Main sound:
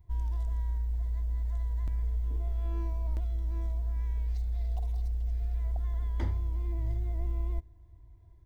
mosquito